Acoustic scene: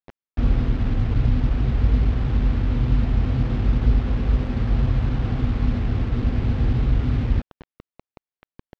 car